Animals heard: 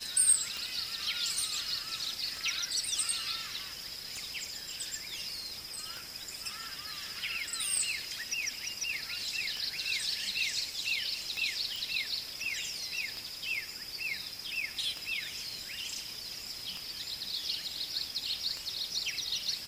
Black-backed Puffback, Red-faced Crombec, Southern Black-Flycatcher